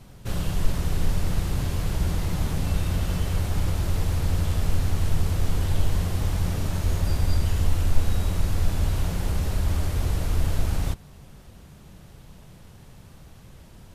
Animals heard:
Black-throated Green Warbler, Hermit Thrush